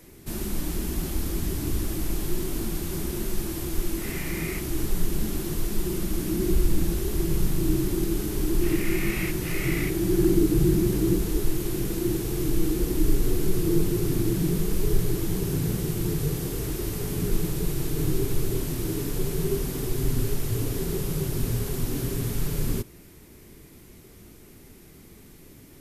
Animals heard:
Clark's Nutcracker